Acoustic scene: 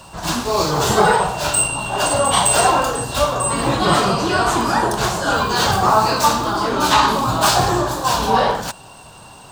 cafe